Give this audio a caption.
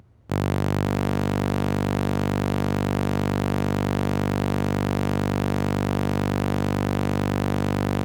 Doepfer A-110-1 VCO Saw - G1
Sample of the Doepfer A-110-1 sawtooth output.
Captured using a RME Babyface and Cubase.
A-100, analog, analogue, electronic, Eurorack, falling-slope, modular, multi-sample, negative, oscillator, raw, sample, saw, sawtooth, slope, synthesizer, VCO, wave, waveform